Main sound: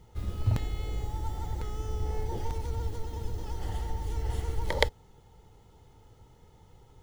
mosquito